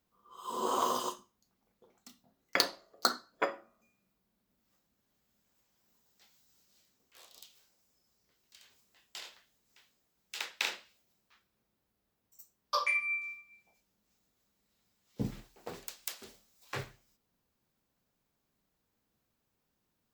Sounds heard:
cutlery dishes, footsteps, phone ringing